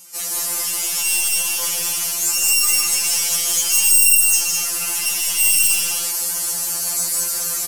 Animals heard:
Yellow-headed Caracara